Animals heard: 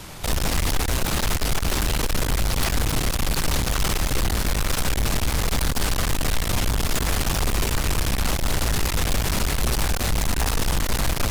Black-throated Green Warbler